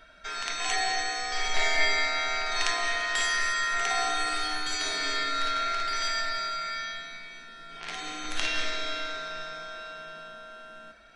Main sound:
bell